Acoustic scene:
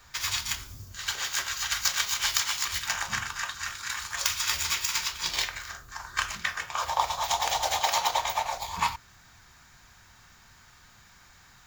restroom